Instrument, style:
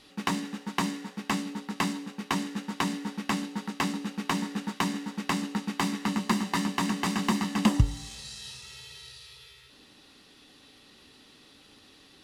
drum kit, jazz